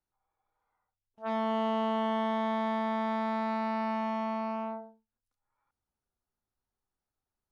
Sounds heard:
wind instrument and woodwind instrument, musical instrument, music